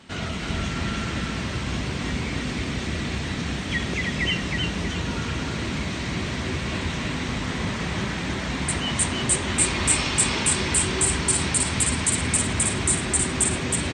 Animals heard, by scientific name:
Yoyetta celis